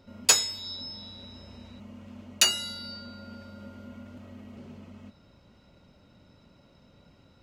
Tapping Metal ringing tone
Tapping metal objects. Ringing tones
Factory, Industrial, Metal, Metallic, Metalwork